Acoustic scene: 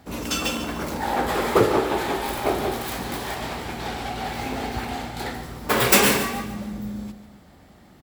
cafe